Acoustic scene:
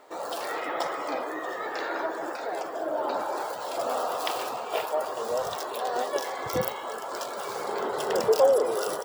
residential area